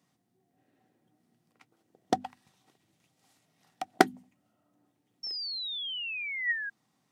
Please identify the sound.
CAIXINHA DE OCULOS
microfone condensador, cardióide/ fonte do som: pessoa abrindo e fechando uma caixa de óculos.